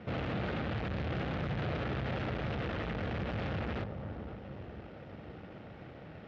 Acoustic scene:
street